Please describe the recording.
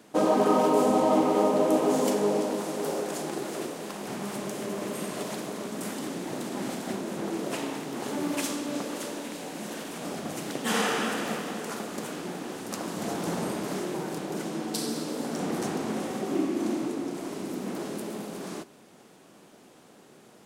Choir sings "Halelujah" inside the Cathedral of the city of Lugo (Lugo Province, N Spain). Echoes and soft noise of people walking inside the church. Primo EM172 capsules inside widscreens, FEL Microphone Amplifier BMA2, PCM-M10 recorder.
cathedral, church, field-recording, Lugo, mass, voices